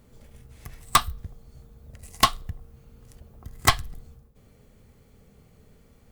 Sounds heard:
domestic sounds and home sounds